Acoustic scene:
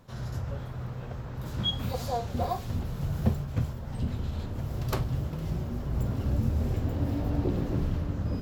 bus